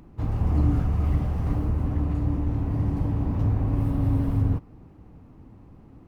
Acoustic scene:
bus